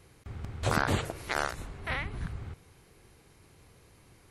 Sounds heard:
fart